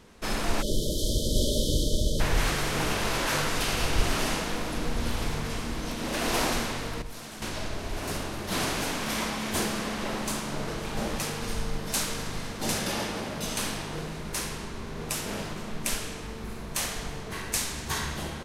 At the punt de reciclatge on Ramon Turro in Barcleona. Standing just inside the warehouse door as they sorted the waste with their machines.
Recorded on a Tascam Dr-2D.
Campus-Gutenberg, Dr-2D, ecological, Engineering, industial, machines, recycling, Tascam, technology